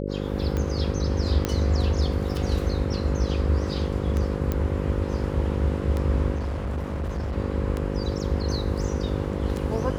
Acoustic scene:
park